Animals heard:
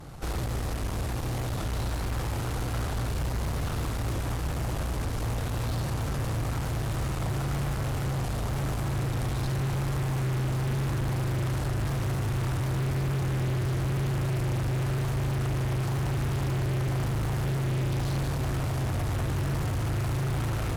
American Crow, Eastern Wood-Pewee